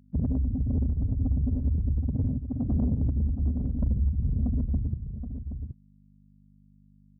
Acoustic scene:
car